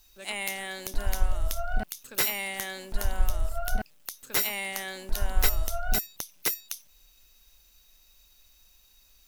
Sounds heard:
scissors, human voice, domestic sounds and home sounds